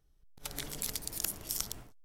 This plastic sound belongs to a sellotape being stretched. It was recorded on a desk from the upf poblenou library with an Edirol R-09 HR portable recorder placed very close to the source.
adhesive, campus-upf, library, upf